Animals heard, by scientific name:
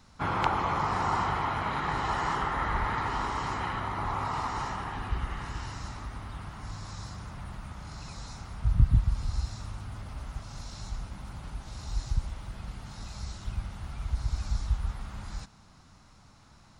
Neotibicen robinsonianus